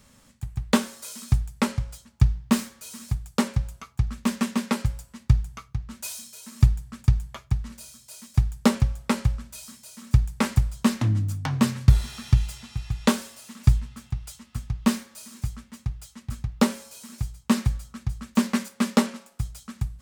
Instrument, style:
drum kit, rock